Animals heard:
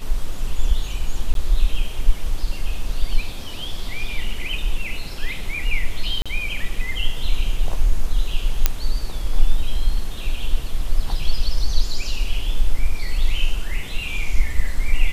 Black-and-white Warbler, Chestnut-sided Warbler, Eastern Wood pewee, Red-eyed Vireo, Rose-breasted Grosbeak